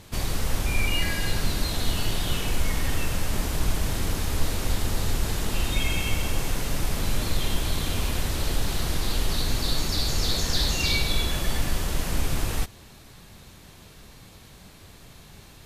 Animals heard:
Ovenbird, Veery, Wood Thrush